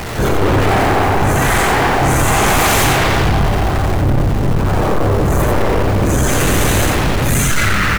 Cloudlab 200t V1.2 (Buchla Software Emulation) » 0009 Mix-15
Cloudlab-200t-V1.2 for Reaktor-6 is a software emulation of the Buchla-200-and-200e-modular-system.
Reaktor-6, Buchla-200-and-200e-modular-system, Buchla, 2, Cloudlab-200t-V1